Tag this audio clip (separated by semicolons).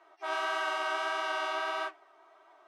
air; alberta; big; horn; industrial; loud; oil; rig; traffic; truck